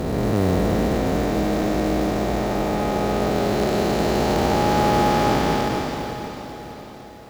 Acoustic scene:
cafe